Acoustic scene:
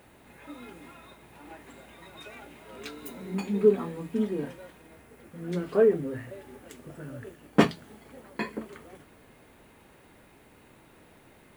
restaurant